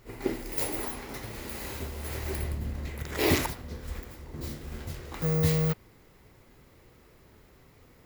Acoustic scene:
elevator